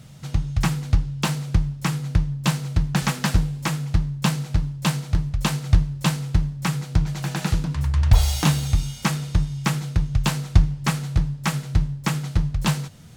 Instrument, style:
drum kit, rock